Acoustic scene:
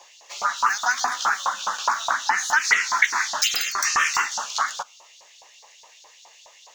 crowded indoor